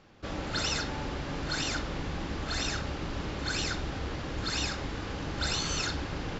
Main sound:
slide rail